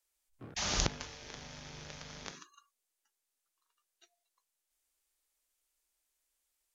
Sound of a video starting to play in a VHS player. Good static sounds.
Recorded out of the VHS player into my laptop using an RCA cable.